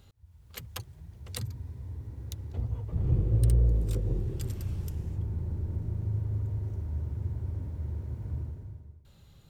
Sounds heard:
engine, car, motor vehicle (road), vehicle